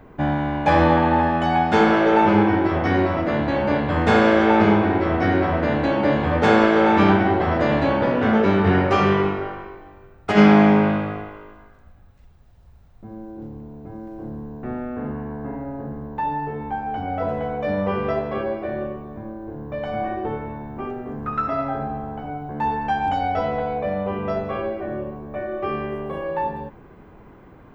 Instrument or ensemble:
solo piano